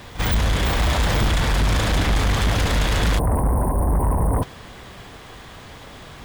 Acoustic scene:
street